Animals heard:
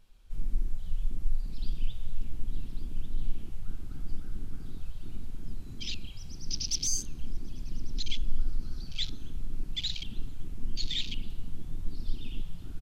American Crow, Black-throated Blue Warbler, Eastern Wood pewee, Red-eyed Vireo